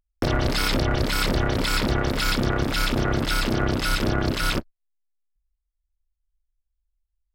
110 BPM, C Notes, Middle C, with a 1/4 wobble, half as Sine, half as Sawtooth descending, with random sounds and filters. Compressed a bit to give ti the full sound. Useful for games or music.
notes, dubstep, bass, wobble, techno, synth, digital, Industrial, LFO, synthetic, 1-shot, synthesizer, electronic, wah, porn-core, processed